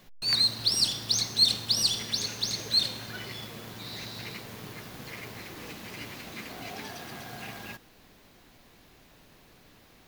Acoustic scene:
park